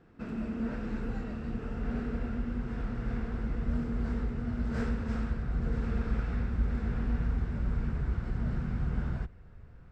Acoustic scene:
subway